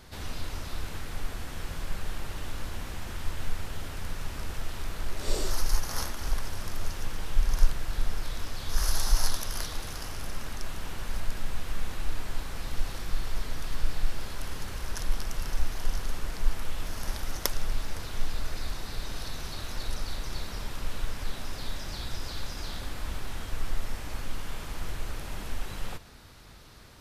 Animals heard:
Ovenbird